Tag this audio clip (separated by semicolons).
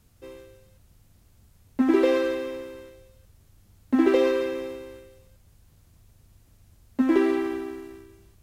chord; harp; synth